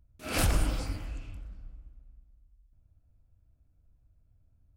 Spell shoot
Heavily relying on granular synthesis and convolution
magic, broken, impact, shot, spell, shoot, destoryed